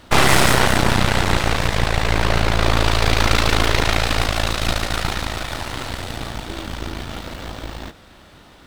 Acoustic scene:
residential area